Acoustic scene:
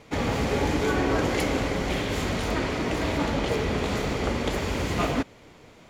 subway station